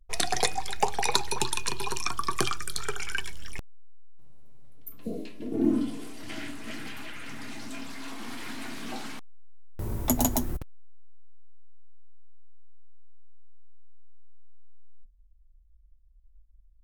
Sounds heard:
keyboard typing, light switch, running water, toilet flushing